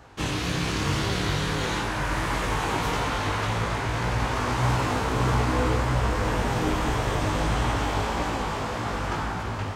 Thailand traffic medium busy cu town street